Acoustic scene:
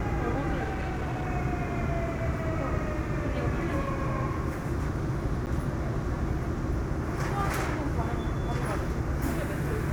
subway